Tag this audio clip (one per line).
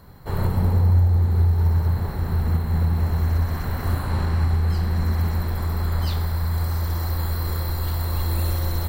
roads
field-recording
cars
crickets
at822
brush
bugs
nture
bridge
motor
engine
austin